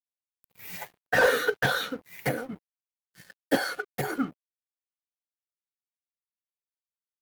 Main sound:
cough